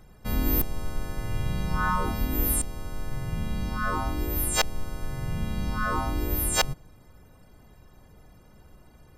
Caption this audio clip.
Weird Noisesw
a, g, t